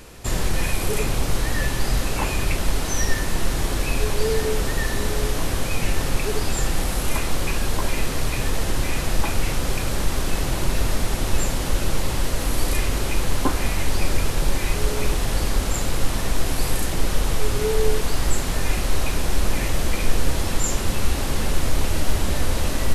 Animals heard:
White-tipped Dove, Yellow-backed Oriole